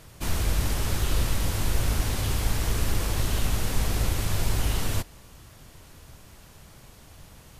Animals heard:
Red-eyed Vireo